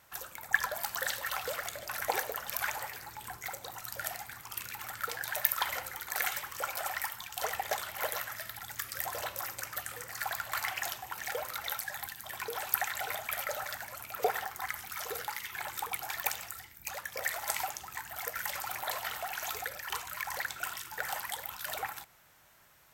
Water babbling1
60 sec recording .... lower volume so some bird chirps are in there as well.
water, lapping, gurgling, babbling